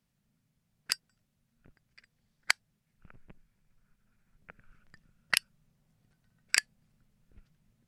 Playing around with a zippo lighter case
Sound-effects, Zippo